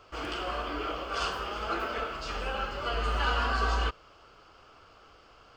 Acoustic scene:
cafe